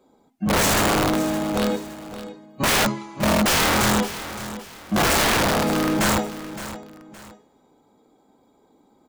A little four chord riff, using the chords Em, Am, C, D (chord forms, I think the capo was on the 4th fret). Recorded on a cheap microphone. Some processing was done (hiss reduction).